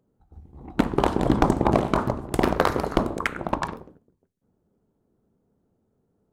Falling Rock
A large rock wall falling down.
Stone, Rock, Falling